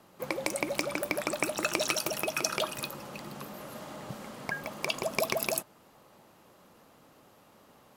pouring whisky to two glasses recorded by a smartphone.
glass, liqud, pouring, whisky